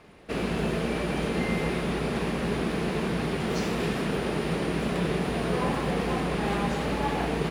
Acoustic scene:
subway station